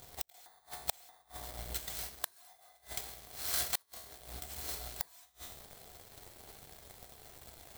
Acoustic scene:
kitchen